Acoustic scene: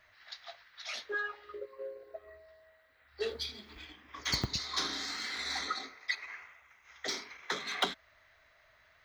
elevator